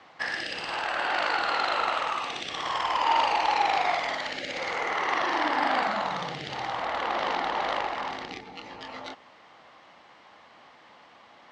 Accelerating and Decelerating Panning Pulse C3add9b5 Arppeggio
Notes as an arpeggio derived from the chord Cadd9b5 fed through a Glass Viper Synth at 120 bpm using a panning notch filter on a soundfile that has been reversed cross faded into the original soundfile stretched to its maximum.
Featured at about 6 minutes 15 on this experimental track.
sample, sound-design, oscillation, sfx, effect, sounddesign, electric, Synth, fx, future, sound, motor